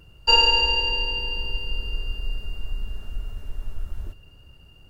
Toy records#15-A#3-02
Complete Toy Piano samples. File name gives info: Toy records#02(<-number for filing)-C3(<-place on notes)-01(<-velocity 1-3...sometimes 4).
instrument, samples, toys, toy, toypiano, piano, sample